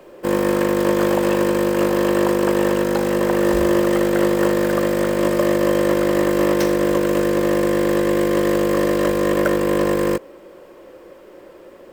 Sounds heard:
coffee machine